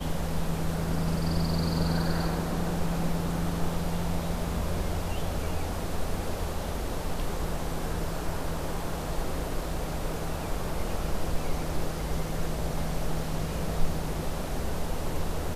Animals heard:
Pine Warbler